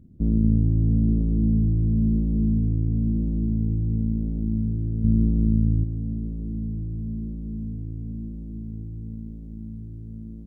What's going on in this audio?
low rumble
sounds kinda like War of the worlds machine horns
rumble, low, chord, bass